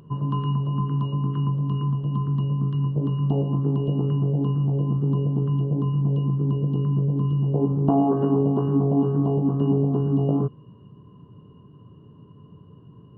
static ambient
Just one note of a synthetic piano morhped in ableton